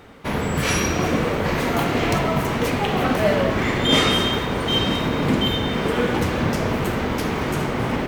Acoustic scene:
subway station